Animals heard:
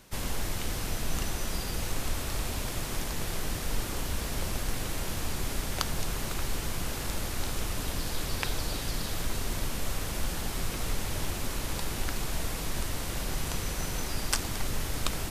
Black-throated Green Warbler, Ovenbird